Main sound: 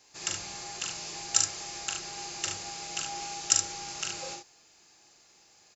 valve